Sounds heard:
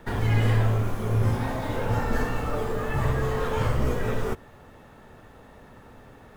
singing, human voice